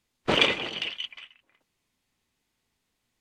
Lego fall apart1
One of several classic Lego star wars sounds that i recreated based on the originals. It was interesting...legos didn't really make the right sounds so I used mega blocks.